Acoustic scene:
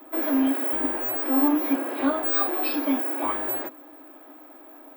bus